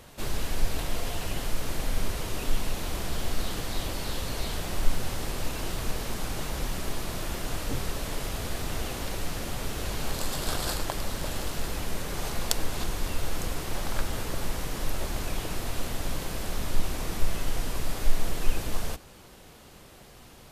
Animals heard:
Ovenbird